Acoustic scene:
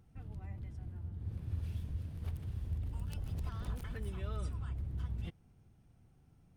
car